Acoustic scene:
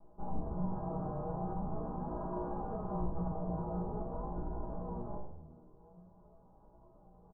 street